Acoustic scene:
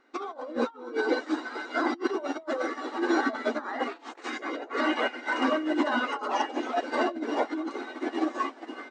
residential area